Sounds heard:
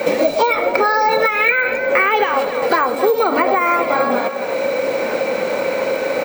human group actions